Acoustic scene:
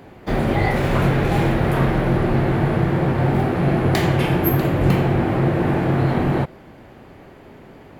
elevator